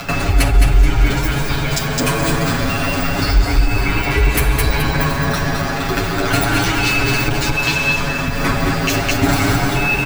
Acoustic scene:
subway station